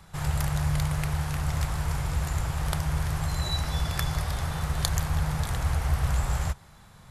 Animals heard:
Black-capped Chickadee